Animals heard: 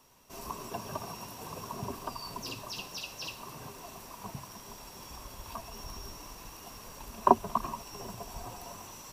Cinnamon Bracken-Warbler